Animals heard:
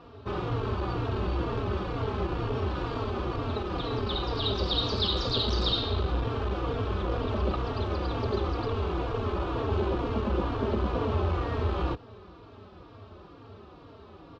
Ovenbird, White-throated Sparrow